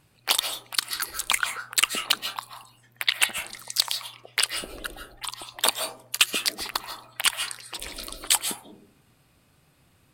Lip Smacking Sound
A recording of someone eating some gum very loudly
gum, lips, mouth, chewing, smacking